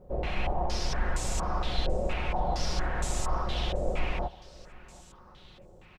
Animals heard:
Red-eyed Vireo, Winter Wren